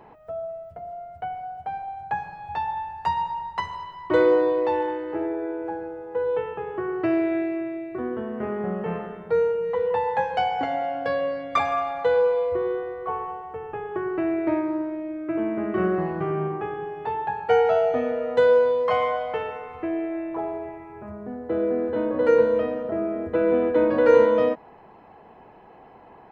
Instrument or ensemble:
solo piano